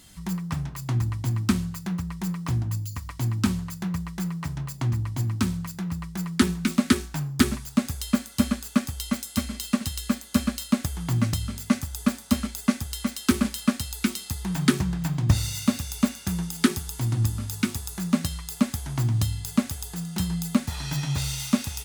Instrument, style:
drum kit, latin